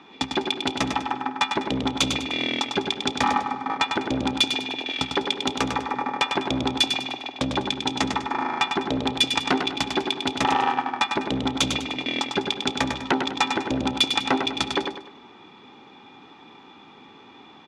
Woodpecker Loop 100 bpm
Percussion loop, done in Ableton Live.
loop, percussion